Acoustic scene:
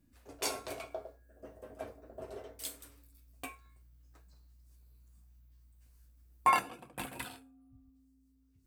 kitchen